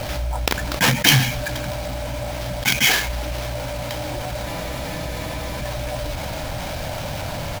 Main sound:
throat clearing